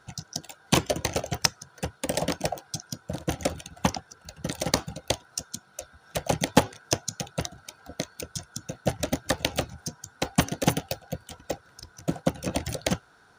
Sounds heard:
keyboard typing